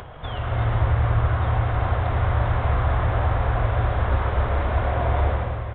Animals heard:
Northern Cardinal